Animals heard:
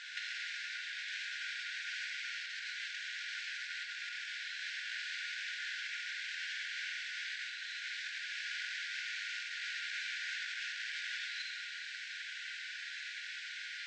Eastern Wood-Pewee